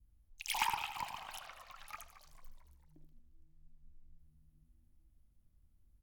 Water being poured, with a small drip in the background right at the end.
Liquid, aqua, bottle, filling, fluid, pour, pouring, splash, stream, trickle, water